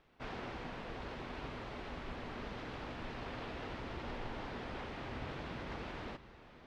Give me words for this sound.
05.Seal-Bay
Recording of seals grunting and howling in a bay. Recorded from the top of a cliff in Pembrokshire.
sea-cliff, field-recording, seals, seal-howl, sea